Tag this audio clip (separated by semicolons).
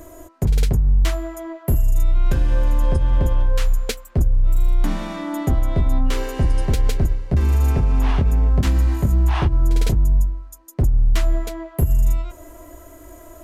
hiphop; discarded; trap; drum; hip; beat; future; bpm; drums; loop